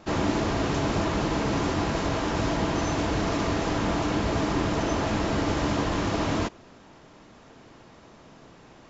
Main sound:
fan